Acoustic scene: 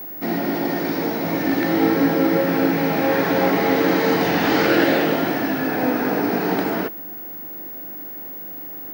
street